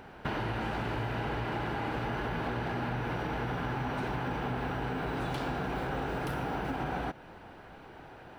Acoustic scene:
subway station